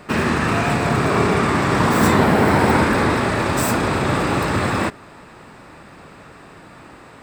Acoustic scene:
street